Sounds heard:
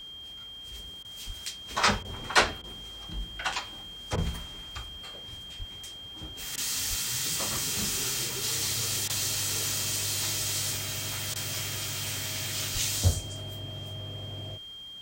door open close, footsteps, running water